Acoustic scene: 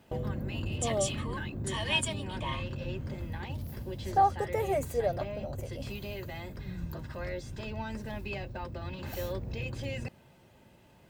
car